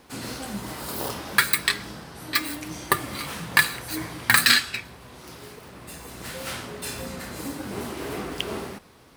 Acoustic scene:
restaurant